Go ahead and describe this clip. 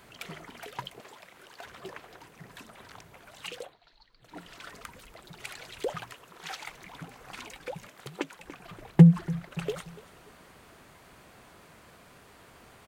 These three recordings are perhaps some of my favorites that I have recorded so far. It was one of those lucky moments where the waves on Coldwater Lake were hitting a tree just so to make the wonderful noises, soon after I stopped recording the waves changed and the sound stopped. There are three similar recordings of the waves hitting the tree, each recorded from a different position. Recorded with AT4021 mics into a modified Marantz PMD661.
Random sound of the day April 3, 2019
nature, ambient, field-recording, water, outside, wood